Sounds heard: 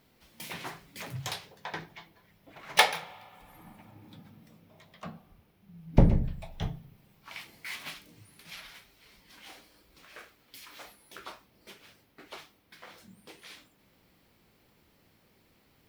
door open close, footsteps